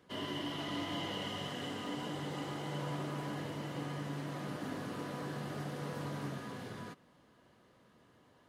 A train arriving at its station.
Have a great day!